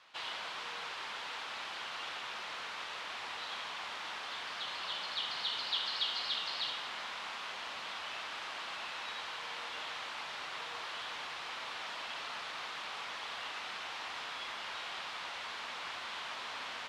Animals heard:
Hermit Thrush, Ovenbird, Yellow-bellied Flycatcher